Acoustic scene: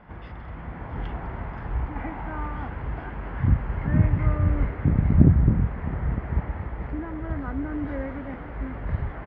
residential area